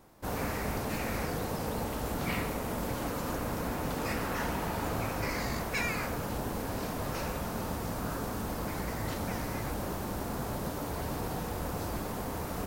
Recording of birds and ambient sounds on the edge of a city in autumn.